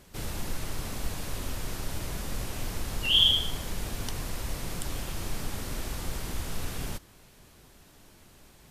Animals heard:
Veery